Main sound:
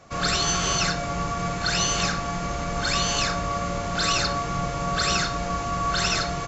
slide rail